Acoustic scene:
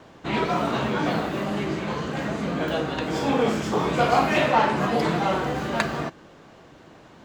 restaurant